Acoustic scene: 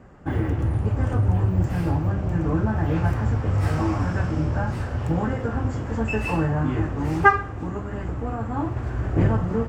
bus